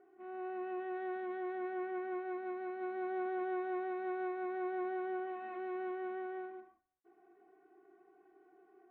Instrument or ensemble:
viola